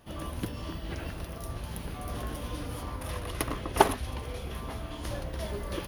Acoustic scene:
crowded indoor